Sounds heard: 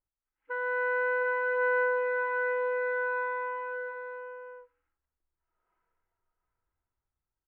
wind instrument and woodwind instrument, musical instrument, music